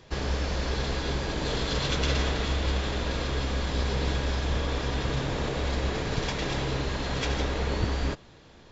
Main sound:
fan